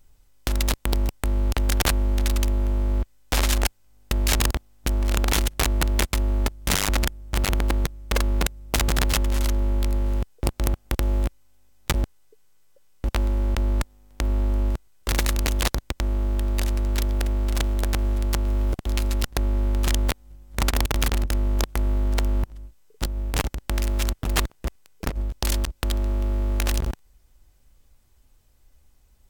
Audio Jack Plug
Fiddling around with an audio jack connector.
Recorded with Zoom H2. Edited with Audacity.
broken, connection, disconnect, electrical, glitch, shock